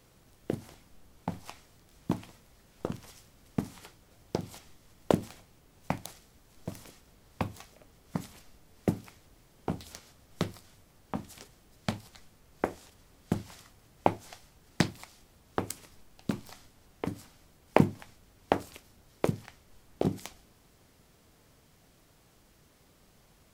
concrete 08a womanshoes walk
Walking on concrete: woman's shoes. Recorded with a ZOOM H2 in a basement of a house, normalized with Audacity.
steps, footsteps, concrete, walking, walk